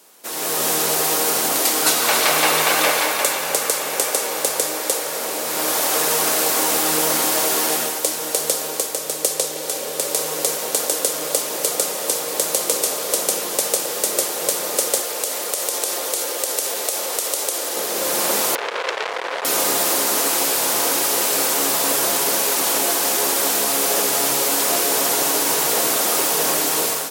the dam in world war 2
i did this on keyboard the tune and the beat and the the dam effect by ghengis attenborough on free sound hope u like it :D